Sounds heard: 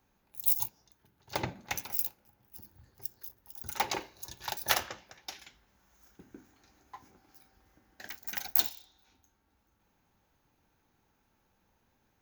door open close, keychain